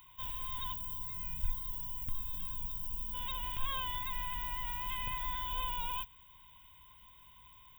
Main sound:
mosquito